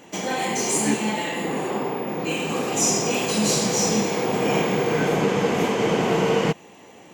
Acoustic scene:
subway station